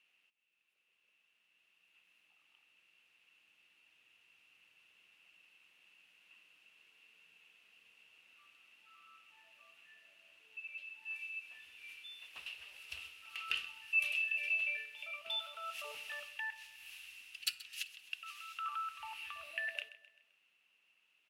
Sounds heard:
footsteps, phone ringing